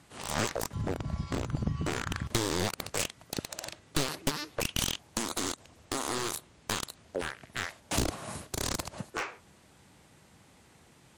many farts
explosion, noise, flatulation, frogs, aliens, car, frog, poot, computer, fart, snore, race, beat, flatulence, laser, space, nascar, ship, gas